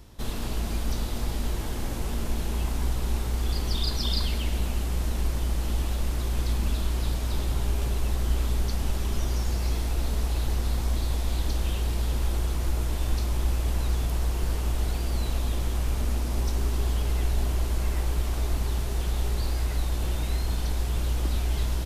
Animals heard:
Chestnut-sided Warbler, Eastern Wood pewee, Mourning Warbler, Ovenbird, Red-eyed Vireo